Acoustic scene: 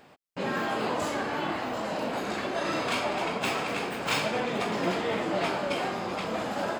restaurant